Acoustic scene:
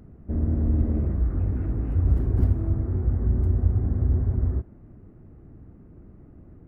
car